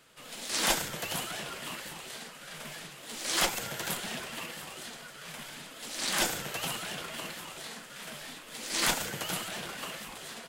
RG HO Slot Car with Crashes
One HO scale slot car racing around a track with occasional crashes.
crash, electronic, electronic-car, racing, slot-car, toy, toy-car, track